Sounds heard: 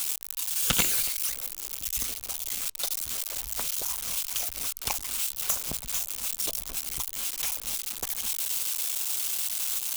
chewing and mastication